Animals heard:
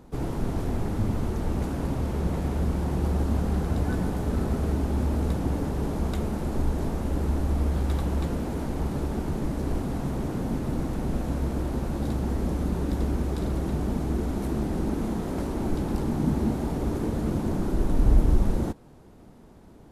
Canada Goose